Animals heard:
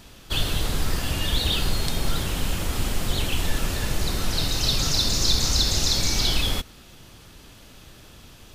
American Crow, Ovenbird, Red-eyed Vireo